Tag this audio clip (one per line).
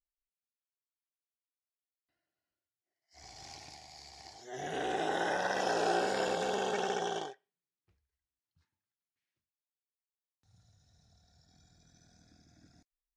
beast
creature
horror
monster
roar
undead
zombie